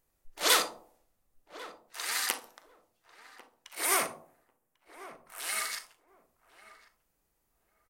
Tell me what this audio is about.
Elastic Key Ring
Key ring with retractable elastic pull cord
Zipper, Key-ring, Elastic